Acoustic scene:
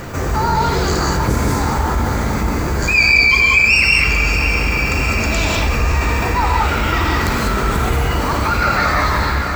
park